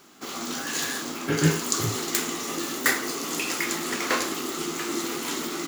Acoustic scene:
restroom